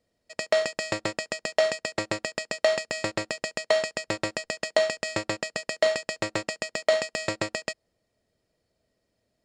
pss-130 rhythm 16beat
A loop of the 16-beat rhythm from a Yamaha PSS-130 toy keyboard. Recorded at default tempo with a CAD GXL1200 condenser mic.